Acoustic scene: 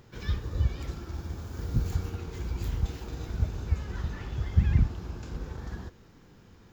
residential area